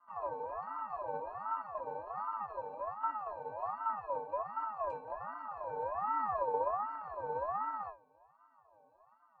Rumbling AC
Recorded April 16th '10 using a M-audio microtrackII and their provided T-mic.
An air-conditioning unit with a very rough sound to it. In the middle of the recording I turn it off, then turn it to a higher fan speed, which seems to get the motor running more smoothly, then end with it back at it's bubbling and gurgling lowest setting.